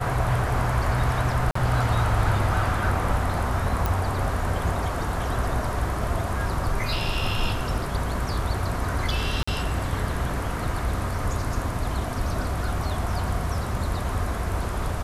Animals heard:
American Crow, American Goldfinch, Red-winged Blackbird